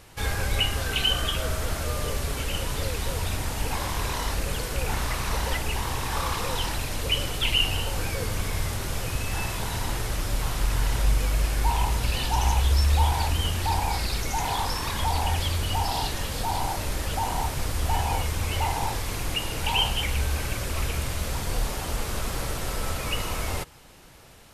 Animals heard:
Common Bulbul, Ring-necked Dove